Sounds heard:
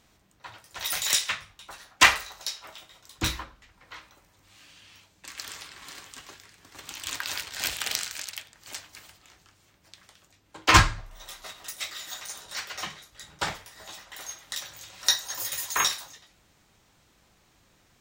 door open close, footsteps, keychain